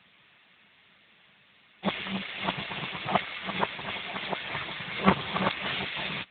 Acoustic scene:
kitchen